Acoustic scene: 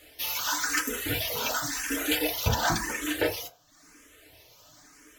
kitchen